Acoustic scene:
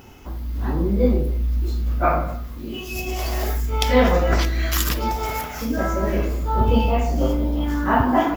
crowded indoor